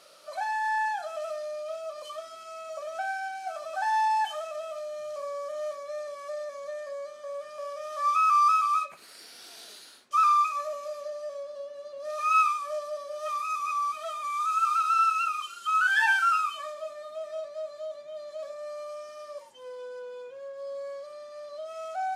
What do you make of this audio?
I recorded this Indian bamboo flute as a part of a sound check.